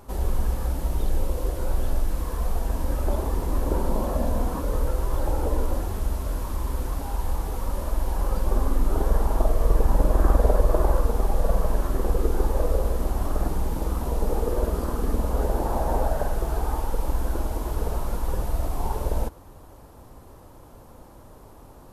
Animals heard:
House Finch